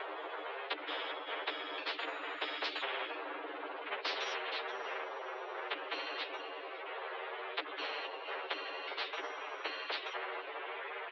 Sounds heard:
drum kit, percussion, musical instrument, music